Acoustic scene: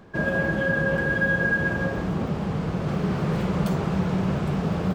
subway station